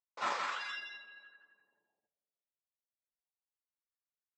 WEAPSwrd Sword Synth Shing WZK Synth
Sword Shing sound made by synth, can be used as magic spell as well.